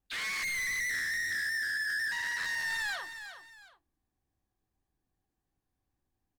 screaming woman horrorIII
Woman screaming (horror)